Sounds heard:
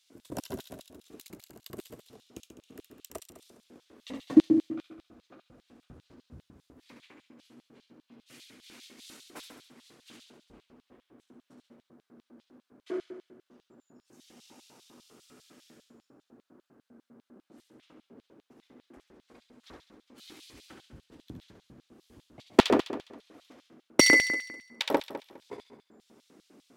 cutlery dishes, footsteps, keyboard typing, running water